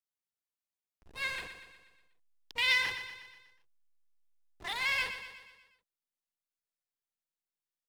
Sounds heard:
meow, cat, domestic animals and pets, animal